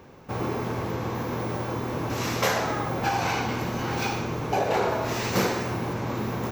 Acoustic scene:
cafe